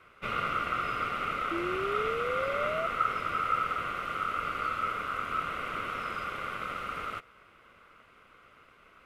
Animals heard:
Blue Jay, Red-winged Blackbird